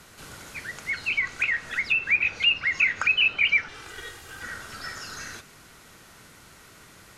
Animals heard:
Red-billed Leiothrix